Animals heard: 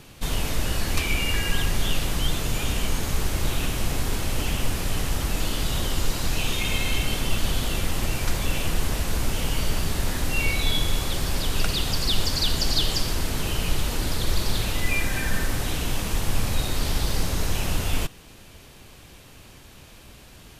Black-throated Blue Warbler, Ovenbird, Red-eyed Vireo, Scarlet Tanager, Veery, Wood Thrush